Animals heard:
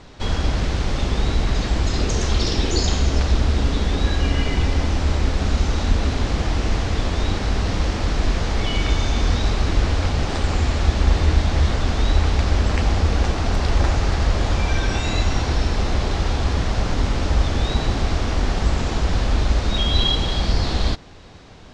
Eastern Wood-Pewee, House Wren, Wood Thrush